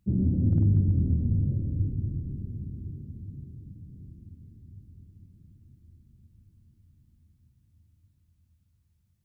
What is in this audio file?
Sound of a huge machine powering down, or a large spaceship landing or descending, with a bit of a reverb tail.